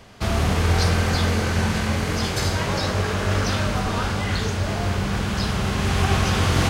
Thailand traffic medium busy cu town street with occasional bg voices slight echo